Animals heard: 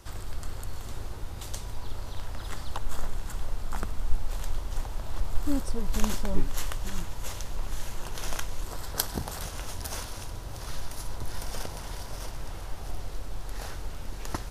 Ovenbird